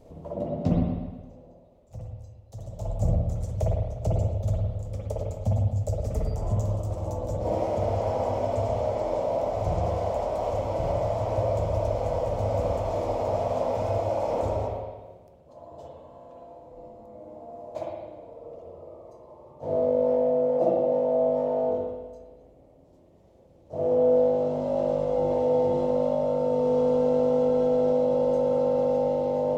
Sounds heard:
coffee machine, keyboard typing, wardrobe drawer open close